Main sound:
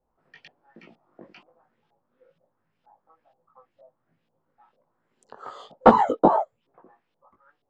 cough